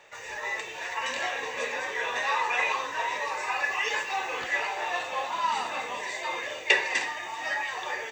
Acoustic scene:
restaurant